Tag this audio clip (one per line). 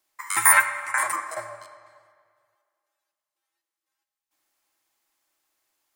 alien
beep
computer
spacious
synthetic
voice